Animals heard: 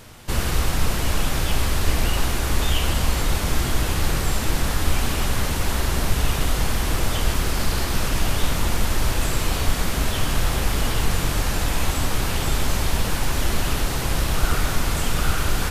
American Crow, Blackburnian Warbler, Eastern Wood pewee, Red-eyed Vireo, Scarlet Tanager